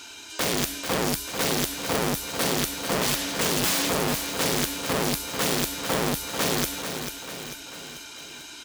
Electronic rock - Red-ox P4 Rhythm drum 03.Mixed, compressed & limited.